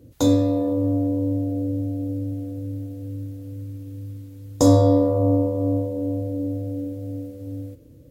test my recorder by cellphone and pot cover